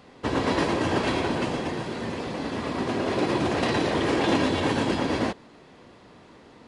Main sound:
bird chirp